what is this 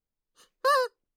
Squeaky dog toy 008
A single squeak from a rubber dog toy with a little rushing air sound